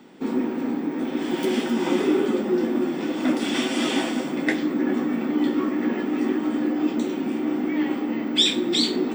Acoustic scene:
park